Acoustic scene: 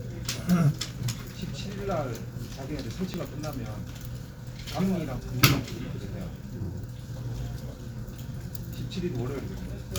crowded indoor